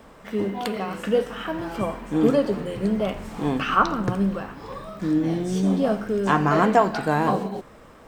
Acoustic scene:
crowded indoor